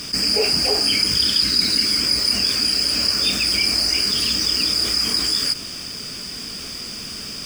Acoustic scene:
park